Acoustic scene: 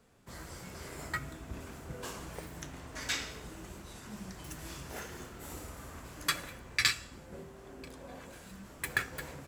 restaurant